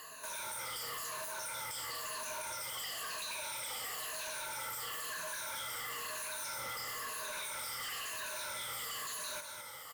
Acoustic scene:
restroom